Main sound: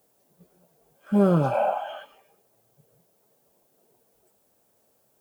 sigh